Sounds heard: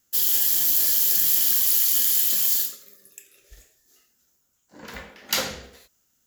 door open close, running water, toilet flushing